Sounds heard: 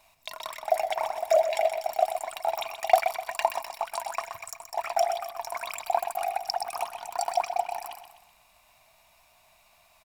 fill (with liquid), trickle and dribble, liquid, pour